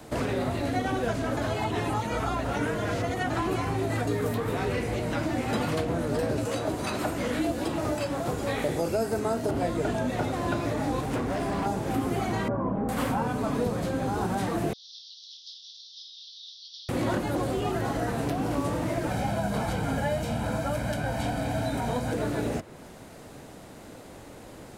Barbaco Mercado Apan003
Restaurante de barbacoa en mercado de Apan Hidalgo. Mexican BBQ tipical restaurant in México.
bullicio, comiendo, eating, gente, hablando, people, Restaurant, Restaurante, talking, walas